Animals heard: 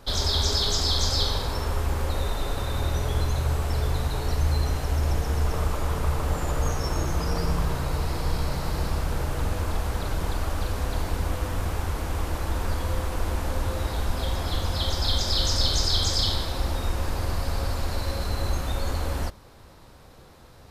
Brown Creeper, Ovenbird, Pine Warbler, Winter Wren